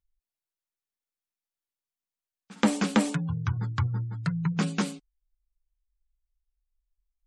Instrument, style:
drum kit, neworleans